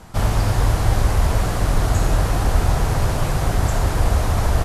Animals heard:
American Goldfinch